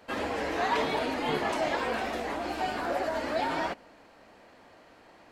crowd int medium busy activity spanish voices municipal building waiting room hall1 Oaxaca, Mexico
spanish, Mexico, busy, voices, municipal, crowd, waiting, activity, room, medium, hall, Oaxaca, building, int